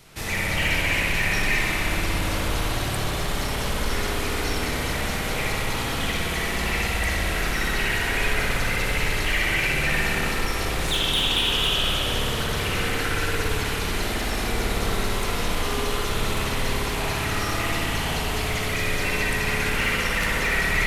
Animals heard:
Yellow-whiskered Greenbul